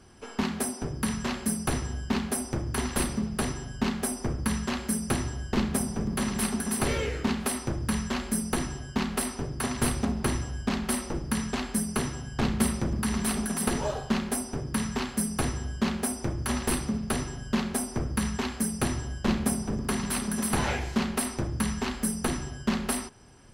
A lot of Taiko drums and shouts arranged into one decent loop.
drums, japan, taiko